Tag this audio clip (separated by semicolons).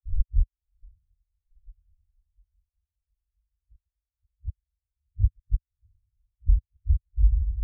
ambience; atmosphere; bus; cars; london; people; public; traffic; walking